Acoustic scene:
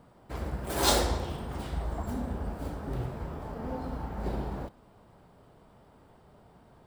elevator